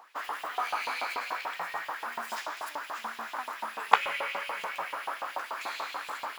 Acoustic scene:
subway station